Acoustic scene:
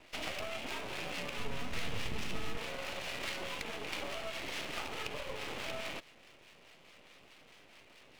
restaurant